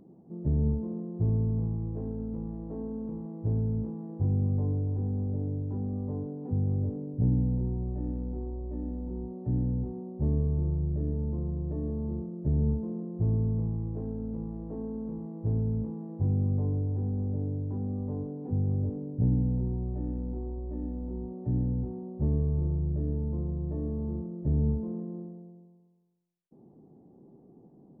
Dark loops 054 simple mix version 1 80 bpm
80bpm, bpm, loops